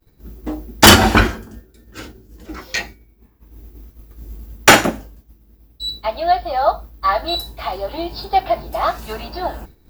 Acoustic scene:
kitchen